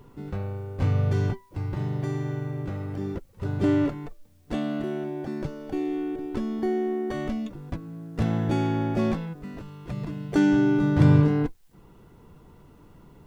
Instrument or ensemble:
acoustic guitar